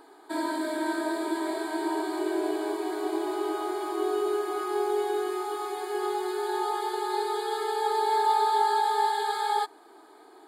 More blurred atmospheric sounds from a female vocal sample.